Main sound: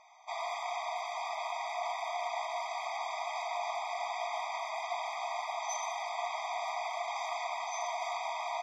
fan